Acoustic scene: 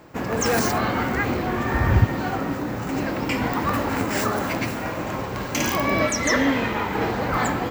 park